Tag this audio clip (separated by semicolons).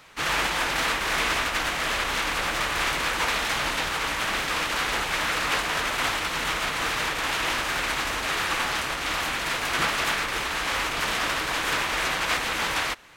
field-recording; nature